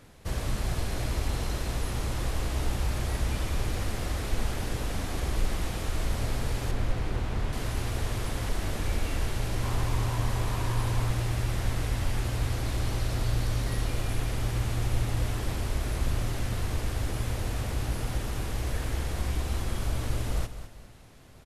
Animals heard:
Dark-eyed Junco, Wood Thrush